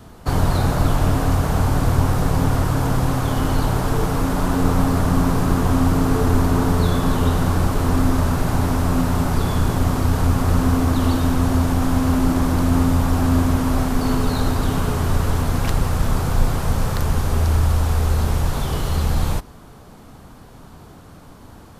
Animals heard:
Blue-headed Vireo, Ovenbird